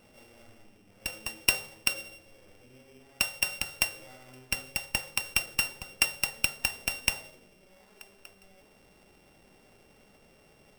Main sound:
bicycle